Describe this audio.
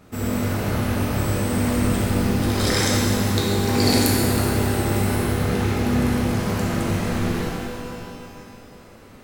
water fountain
This represent a sound caused by a young man pressing a footswitch to drink some water from a fountain and then take out his foot.
Ambience sound and sound of action is perceived.
drink, campus-upf, fountain, water, switch